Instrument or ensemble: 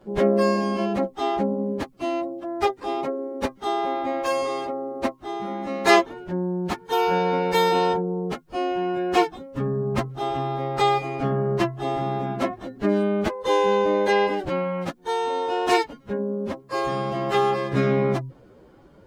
acoustic guitar